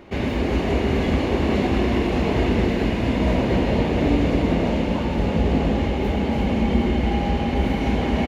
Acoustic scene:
subway station